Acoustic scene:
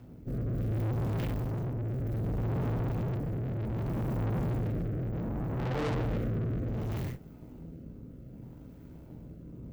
car